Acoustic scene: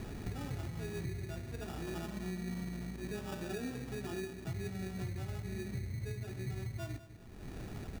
cafe